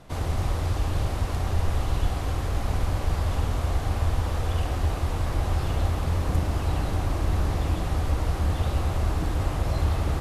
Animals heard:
Red-eyed Vireo